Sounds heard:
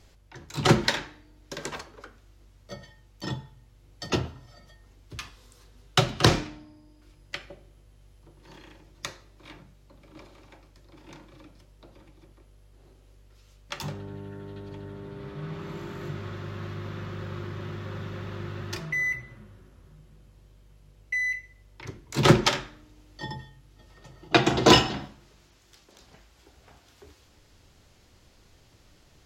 cutlery dishes, microwave